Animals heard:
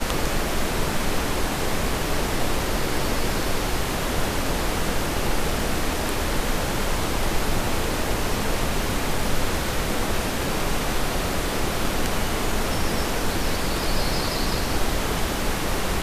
Brown Creeper, Yellow-rumped Warbler